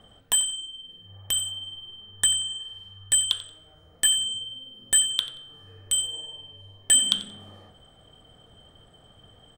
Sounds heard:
bicycle bell, alarm, bicycle, vehicle, bell